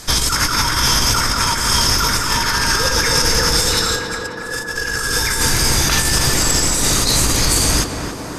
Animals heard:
Amazonian Motmot, Cinereous Tinamou, Little Tinamou, Thrush-like Wren